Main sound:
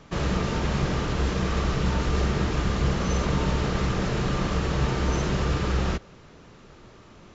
fan